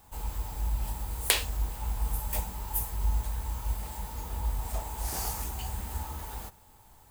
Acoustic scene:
kitchen